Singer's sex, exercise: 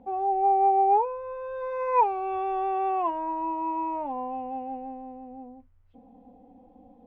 male, arpeggios